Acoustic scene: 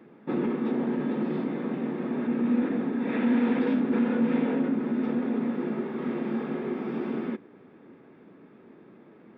subway